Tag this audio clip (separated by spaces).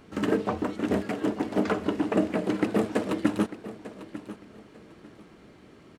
ciptagelar field-recording harvest jawa-barat rural sunda